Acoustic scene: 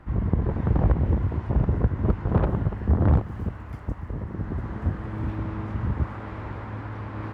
street